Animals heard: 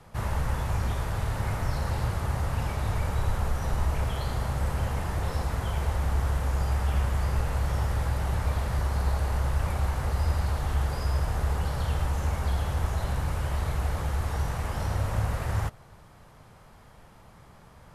Gray Catbird